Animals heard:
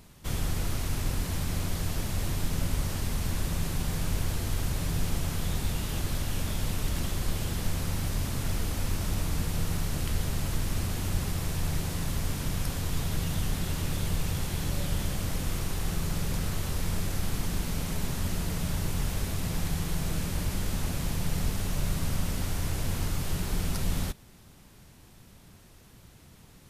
Purple Finch